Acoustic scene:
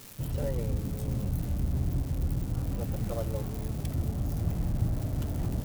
car